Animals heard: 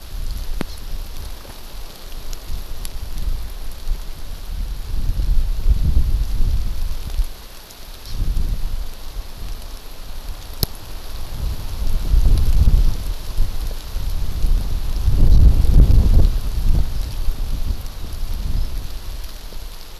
Hawaii Amakihi